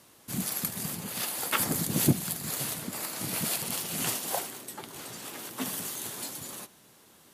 Walking through leaves
leaves, walking